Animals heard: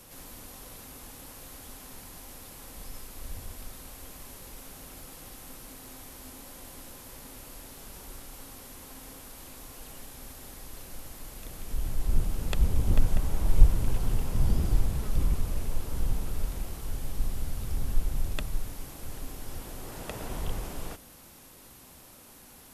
Hawaii Amakihi